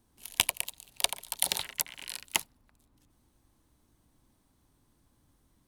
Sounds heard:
wood